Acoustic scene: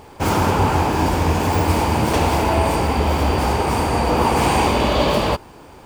subway station